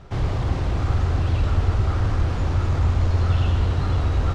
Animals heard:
American Crow, Red-eyed Vireo